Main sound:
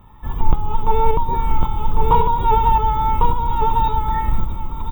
mosquito